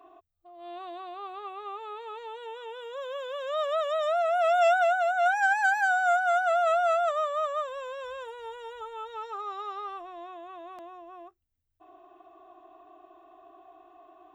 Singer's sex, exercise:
female, scales